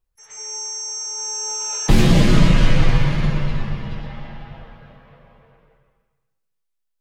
Plasma Burst (mix)
I decided to take the charge from chipfork's and slow it down and the burst from john129pats' and give it a bit more bass and some reverb, resulting in exactly what I need.
space, sci-fi